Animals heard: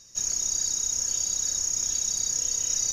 Amazonian Trogon, Gray-fronted Dove, Plumbeous Antbird